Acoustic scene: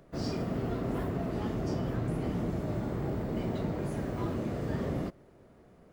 subway